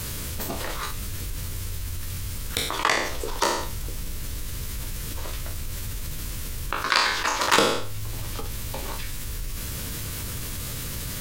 plastic trunking light
plastic trunking foley
foley, trunking